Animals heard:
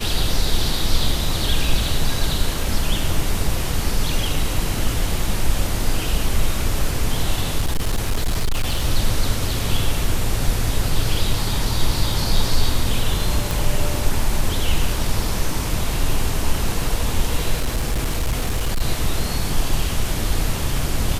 Eastern Wood pewee, Ovenbird, Red-eyed Vireo